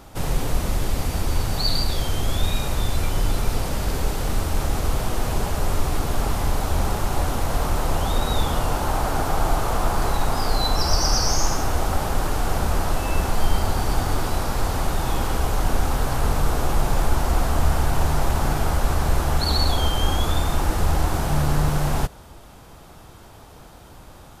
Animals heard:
Black-throated Blue Warbler, Black-throated Green Warbler, Blue Jay, Eastern Wood pewee, Hermit Thrush